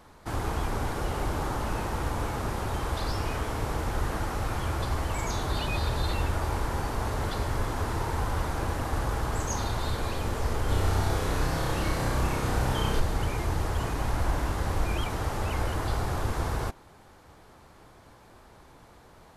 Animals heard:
American Robin, Black-capped Chickadee